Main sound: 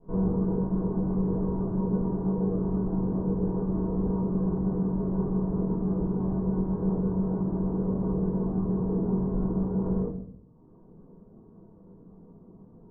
pump